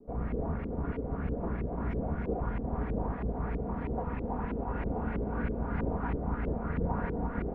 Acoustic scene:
subway